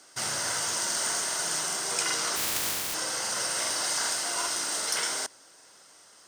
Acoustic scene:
restaurant